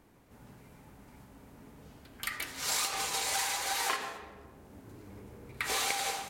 Closing blinds OWI
Recorded with rifle mic. Closing bathroom blinds.
blinds, Closing, OWI